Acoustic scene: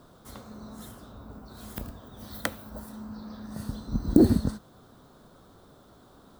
residential area